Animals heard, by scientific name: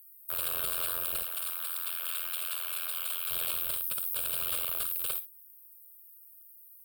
Decticus albifrons